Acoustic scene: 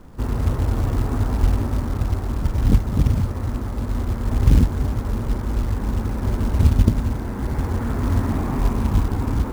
street